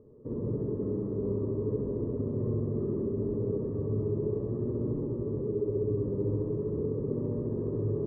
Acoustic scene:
elevator